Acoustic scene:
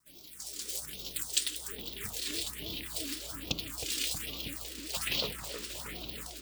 kitchen